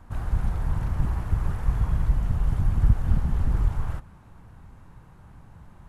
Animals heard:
Black-capped Chickadee